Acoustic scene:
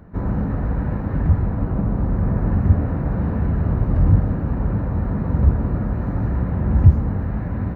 car